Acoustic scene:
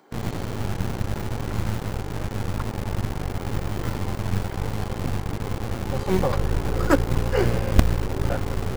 car